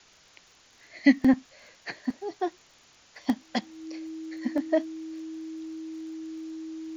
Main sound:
laughter